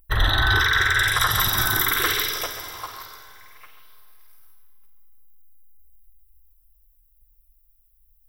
Tempo synced resonant mechanic impulse with a fast delay. Panned from the right to the left. Very processed.
impulse, mechanic, metal, sync